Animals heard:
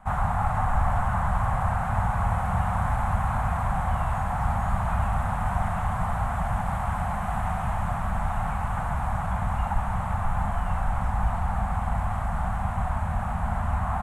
Song Sparrow, unidentified bird